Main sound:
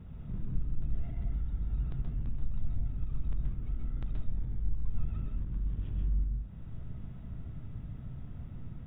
mosquito